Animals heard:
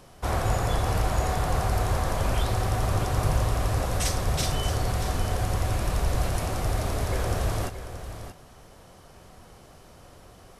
Red-winged Blackbird, Song Sparrow, Wood Thrush